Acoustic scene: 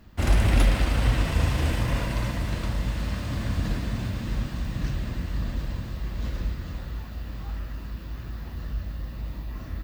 residential area